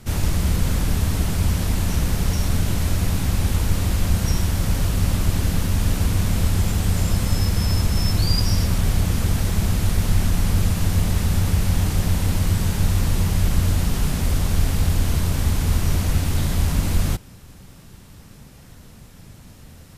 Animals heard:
Black-throated Green Warbler, Blackburnian Warbler, Red Squirrel